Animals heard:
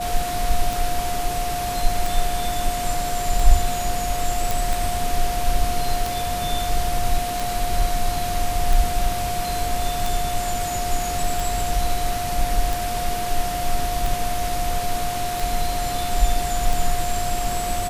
Golden-crowned Kinglet, Mountain Chickadee